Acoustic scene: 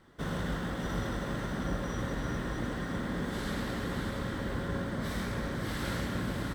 residential area